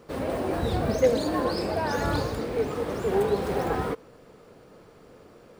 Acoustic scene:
residential area